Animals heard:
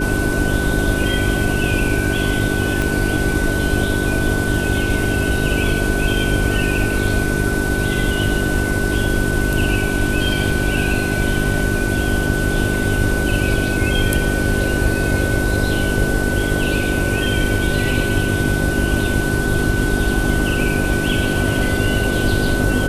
American Robin, Wood Thrush